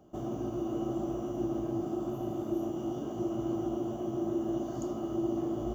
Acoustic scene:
bus